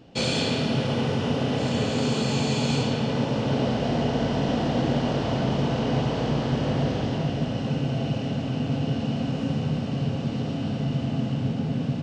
Stream Train Station Noises
I needed a background sound for a play I was involved in to suggest a busy train station in the 1930's. There are various steam sounds, door clucks, whistles and a lot of reverberation sound effect applied.
Steam, Railway, Locomotive, Train, Platform, Ambiance, Station, Whistle